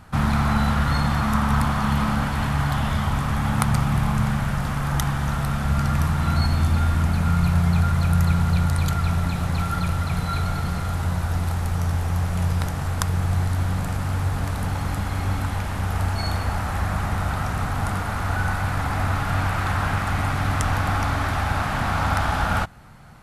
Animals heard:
American Robin, Blue Jay, Canada Goose, Northern Cardinal